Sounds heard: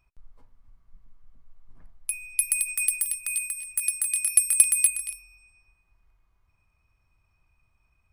bell